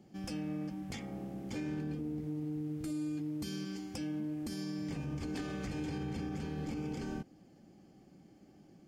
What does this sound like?
Testing the "Aggregate Devices" feature on a Mac. I believe this was recorded with two Logitech USB microphones, though this recording was slightly long ago, so I forgot how it was recorded. Me strumming my guitar. Okay, I admit, this isn't the pure recording. I enchanced the "right" track because it felt too soft. So that's all I processed it (besides a fade in/out). Use it anyway you want, I don't care.